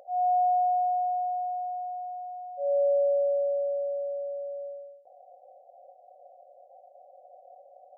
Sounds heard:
doorbell, door, domestic sounds and home sounds, alarm